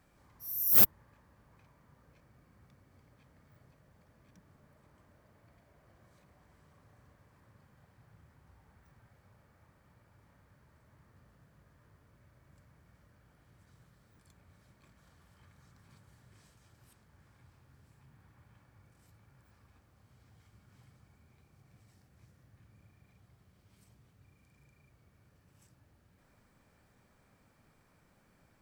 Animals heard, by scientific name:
Isophya obtusa